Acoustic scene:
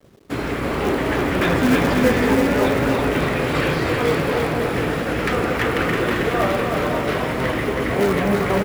crowded indoor